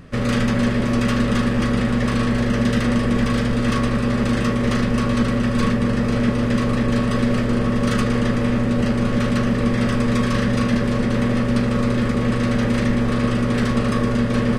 An old heater fan.